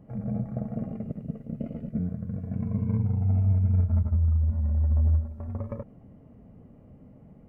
A monster or dragon cry
scream, dragon, etc